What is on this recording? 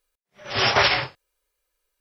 Machine Mechanisme Friction
Clear sound of metal friction in a machine can be used for industrial or background sounds.
Thank you for the effort.